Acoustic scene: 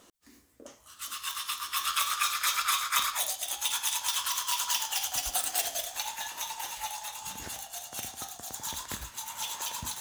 restroom